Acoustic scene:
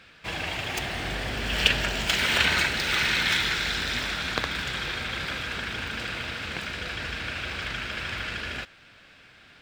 residential area